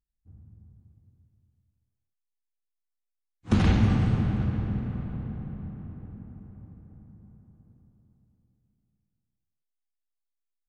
Bombastic thump - a similar sound is heard as part of every recent movie trailer. I took my Crash02 and processed the spit out of it - lowered the pitch - added massive echo - brought up all the lows. Two versions - the second a bit more processed than the first.
crash, low-frequency, soundeffect